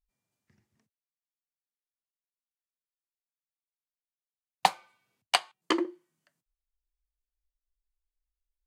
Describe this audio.
Wooden-Barrel One-Hit 5
Striking a wooden barrel with a thick wooden drum stick I have for large percussion.
Minimal EQ to remove useless frequencies below 80 hz, no boosting more than 2db, so very non destructive.
No compression added
No permissions needed but I'd love to hear what you used it in!
Transient, Wood, Stick, Hit, Wooden, Drum, Hollow, Field-Recording, Barrel, Wooden-Stick, Drums, Percussion